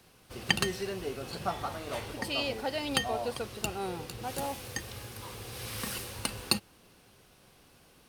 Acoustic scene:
restaurant